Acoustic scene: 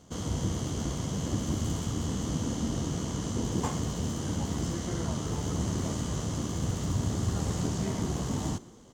subway